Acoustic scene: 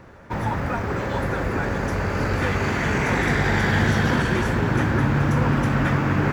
street